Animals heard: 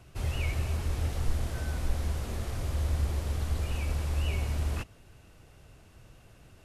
American Robin, Blue Jay